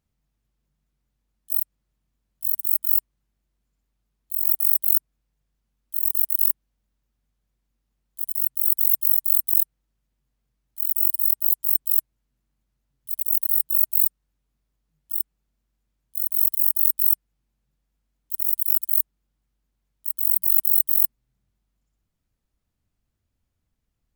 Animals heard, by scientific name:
Bicolorana bicolor